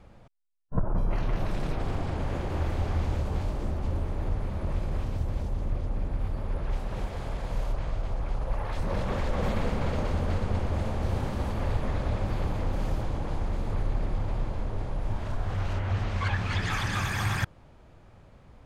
sci-fi dark pad
Guitar being routed through multiple chains of fx.
Pitchshifters, delays, reverbs and compression.
atmospheres, effect, experimental, pad, scary